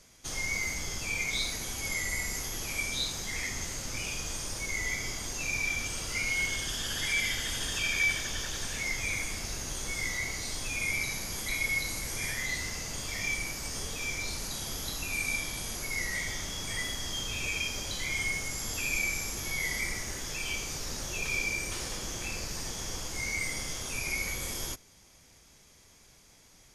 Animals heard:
Amazonian Grosbeak, Amazonian Motmot, Hauxwell's Thrush